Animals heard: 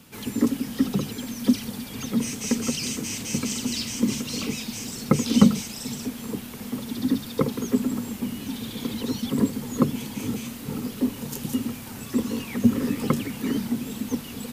Rattling Cisticola